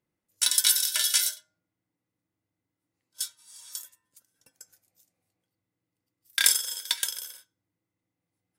Jingeling coins, mono recording